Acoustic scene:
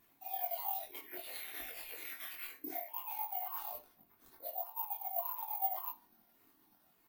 restroom